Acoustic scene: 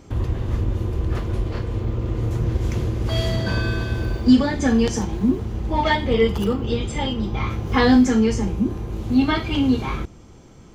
bus